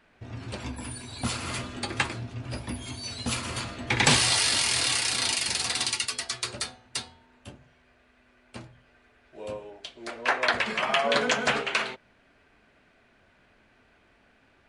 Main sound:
bell